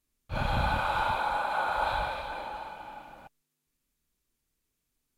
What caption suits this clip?
Breath recorded for multimedia project
breath, gasp